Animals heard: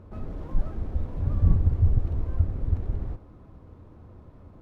Canada Goose